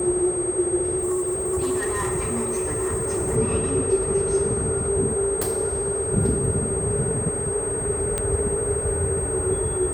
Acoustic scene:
subway station